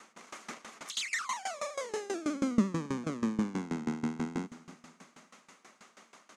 A czech guy named "staney the robot man" who lives in Prague build this little synth. It's completely handmade and consists of a bunch of analog circuitry that when powered creates strange oscillations in current. It's also built into a Seseame Street toy saxiphone. A long strange sound.
drone, synth, analog, circuit-bent, long, noise